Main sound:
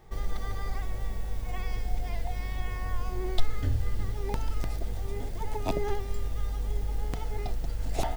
mosquito